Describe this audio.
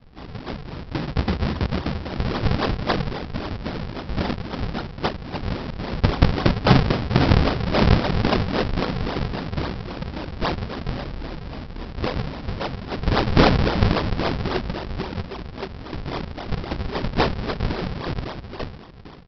Keilailu, osuma, keilakoneisto / Bowling, strike, hit, bowling machine lifting bowling pins, a close sound
Keilapallo osuu keilapatteriin, keilakone nostaa keilat. Lähiääni.
Paikka/Place: Suomi / Finland / Helsinki
Aika/Date: 20.07.1971
Bowl, Bowling, Bowling-alley, Bowling-machine, Bowling-pins, Field-Recording, Finland, Finnish-Broadcasting-Company, Hit, Keilahalli, Keilailu, Keilakone, Keilapallo, Keilat, Osuma, Soundfx, Sport, Sports, Strike, Suomi, Tehosteet, Urheilu, Yle, Yleisradio